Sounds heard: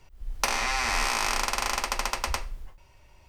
squeak